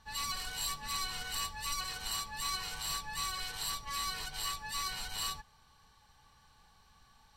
Old plastic ventilator squeaking in a window
An old plastic ventilator ist being opened and closed. You hear the blades spinning from the incoming air.
Recorded in Genoa, Italy.
vent, recording, weird, ventilator, fieldrecording, field-recording, air-conditioning, blowing, noise, conditioning, ventilation, squeeking, squeaking, field, blow, air, fan, wind